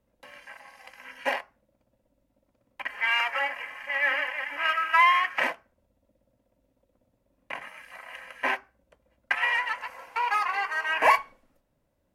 Gramophone, old record player, motor noise, surface static, start stop scratches, pops (2012)
Old, portable gramophone player, motor noise, surface static, various scratches on a 78 record. Sony M10. 2012.
surface-noise, record, gramophone, phonograph, scratch